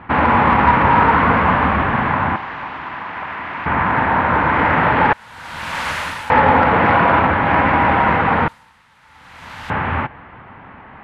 Cars passing in both directions. Recorded on Columbus Drive near Grant Park in Chicago. Equipment: Zoom H4N, 80Hz low cut and general limiter enabled.
ambient, automobiles, background